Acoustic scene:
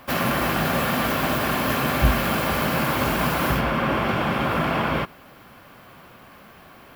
kitchen